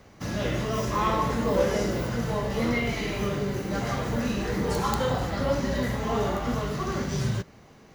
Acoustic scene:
cafe